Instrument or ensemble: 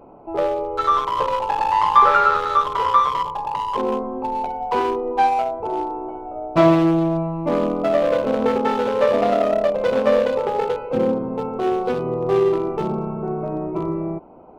solo piano